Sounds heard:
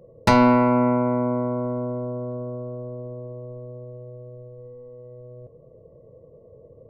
acoustic guitar, guitar, plucked string instrument, musical instrument, music